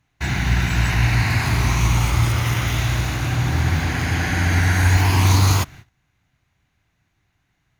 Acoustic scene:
street